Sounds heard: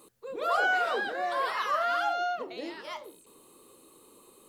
cheering, human group actions